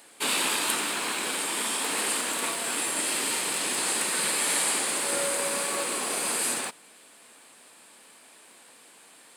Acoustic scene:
residential area